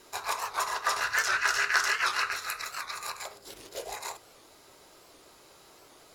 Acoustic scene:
restroom